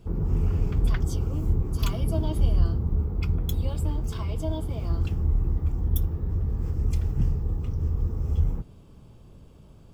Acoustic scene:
car